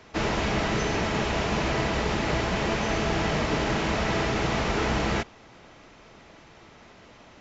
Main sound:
fan